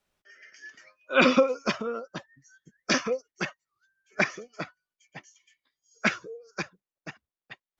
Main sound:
cough